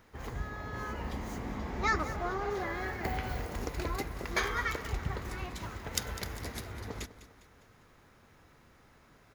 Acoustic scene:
residential area